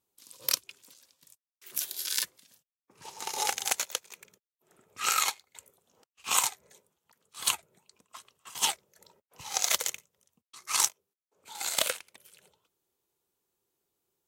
gore gory blood smash flesh murder bone break
Recording a bit gore sound
gore, blood, tear, squelch, flesh, gory